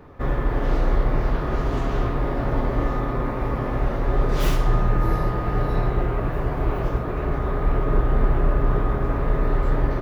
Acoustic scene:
elevator